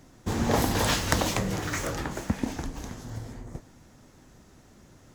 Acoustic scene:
elevator